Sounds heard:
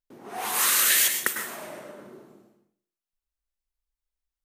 whoosh and swoosh and swish